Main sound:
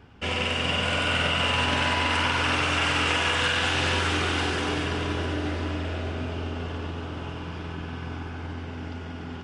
truck